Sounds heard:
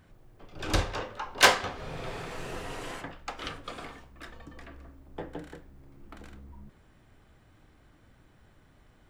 sliding door, door, domestic sounds and home sounds